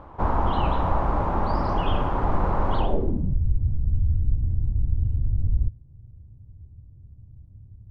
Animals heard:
Red-eyed Vireo